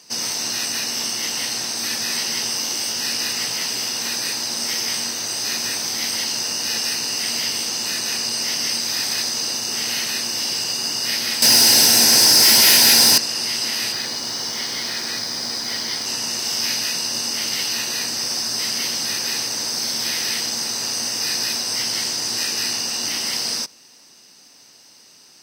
What do you do if you enjoy recording the natural sounds of our planet and you can't sleep at 2:00 in the morning on a hot August evening?
You go out and record the insect chorus of course!
Recording made with the Zoom H4N and the internal microphones.
field-recording, insects, peaceful, sound-scape, summer